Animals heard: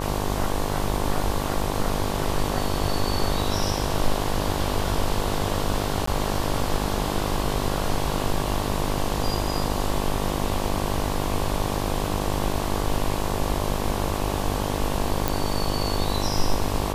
Black-throated Green Warbler, Common Merganser